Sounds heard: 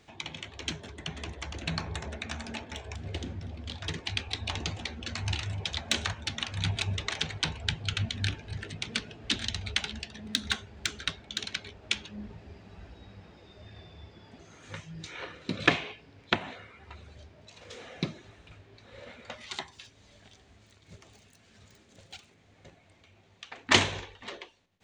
keyboard typing, wardrobe drawer open close, window open close